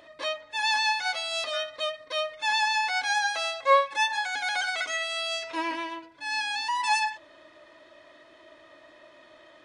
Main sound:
violin